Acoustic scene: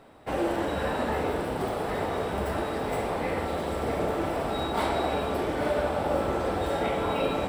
subway station